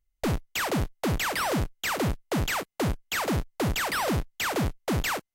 Beats recorded from the Atari ST